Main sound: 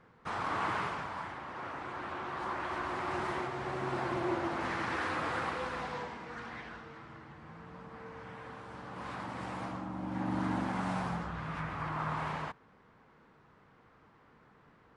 truck